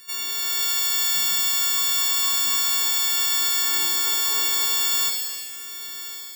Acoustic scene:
restroom